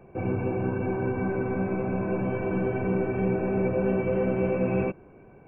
001 - ONE OF THOSE NIGHTS
abstract ambient soundscape
a digital sound created with audition mixing samples created with several free vst synths
created during the summer of 2016
2016, abstract, ambient, audition, free, sound, soundscape, synth, vst